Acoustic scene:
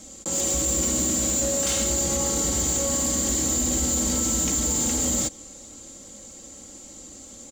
cafe